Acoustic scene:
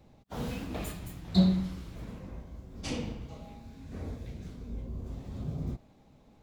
elevator